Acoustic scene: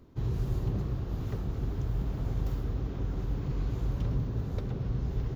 car